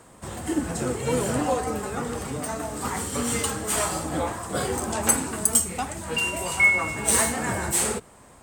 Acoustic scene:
restaurant